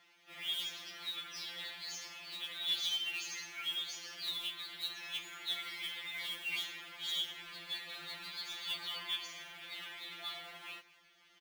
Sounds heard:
bird vocalization and bird call and bird song, bird, wild animals, animal